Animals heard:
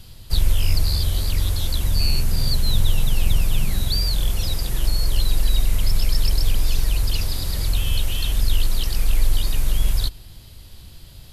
Eurasian Skylark